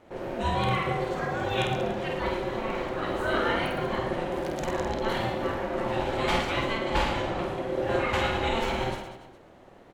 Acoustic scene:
restaurant